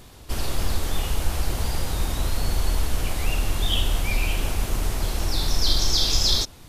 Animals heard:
Eastern Wood pewee, Ovenbird, Red-eyed Vireo, Scarlet Tanager